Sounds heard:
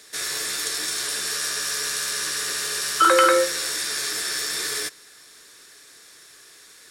phone ringing, running water